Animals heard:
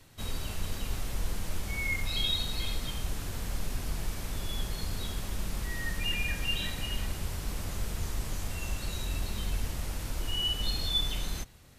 Black-and-white Warbler, Black-throated Green Warbler, Hermit Thrush